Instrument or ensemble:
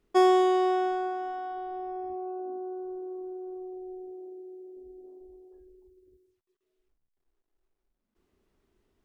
harpsichord